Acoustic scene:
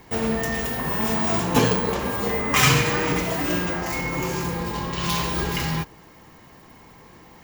cafe